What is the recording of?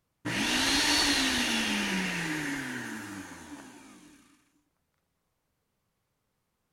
Vacuum start and stop
buzz, latch, machine, mechanical, whir